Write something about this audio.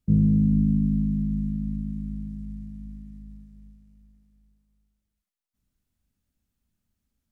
First octave note.
bass, electric, multisample, guitar